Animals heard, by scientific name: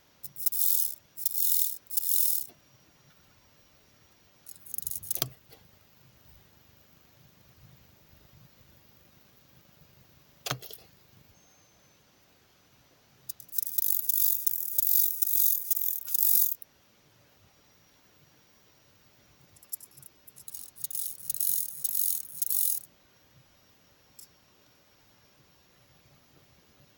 Chorthippus mollis